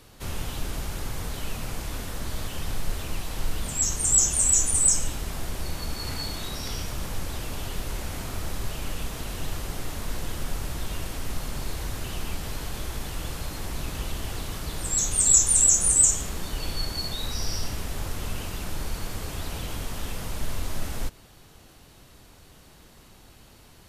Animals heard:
Black-throated Green Warbler, Blackburnian Warbler, Ovenbird, Red-eyed Vireo